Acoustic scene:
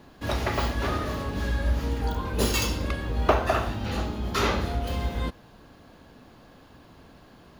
restaurant